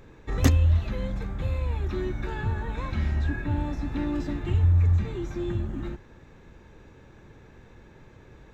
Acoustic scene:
car